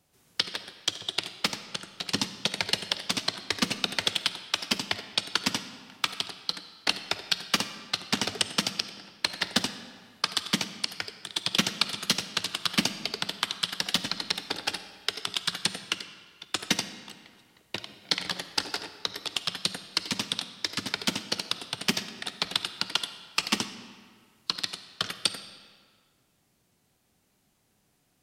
Typing on a Dell computer keyboard.
computer, dell, keyboard, keys, type, typing